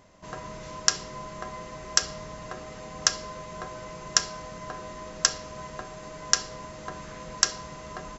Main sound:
valve